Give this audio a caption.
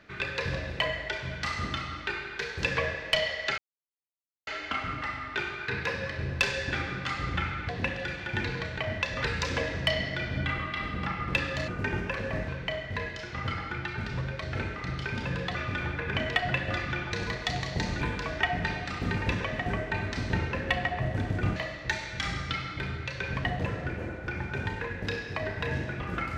Traditional xylophone in the Kampala museum, Uganda
Playing the xylophone in the Uganda Museum in Kampala. Enjoy the reverb.